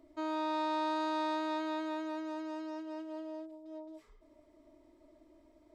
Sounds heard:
wind instrument and woodwind instrument, musical instrument, music